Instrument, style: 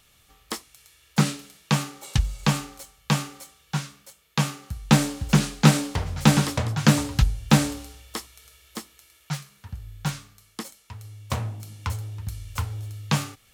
drum kit, rock